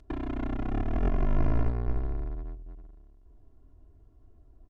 Vermona DRUM 12
From the Drum 1 Channel of the Vermona DRM 1 Analog Drum Synthesizer